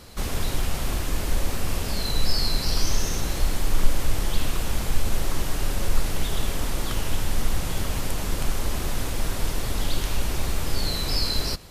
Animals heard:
Black-throated Blue Warbler